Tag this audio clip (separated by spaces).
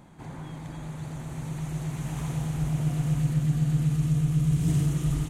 Sports-car Switch Car FX Mustang Motor